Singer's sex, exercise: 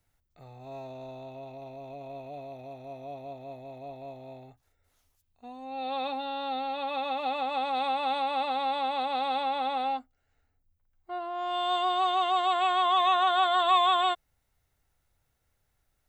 male, long tones